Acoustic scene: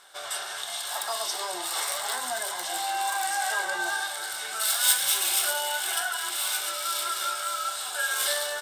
crowded indoor